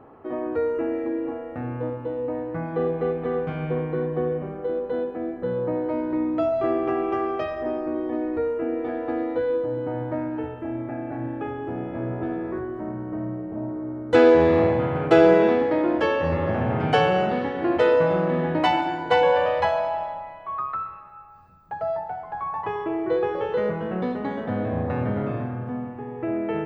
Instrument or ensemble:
solo piano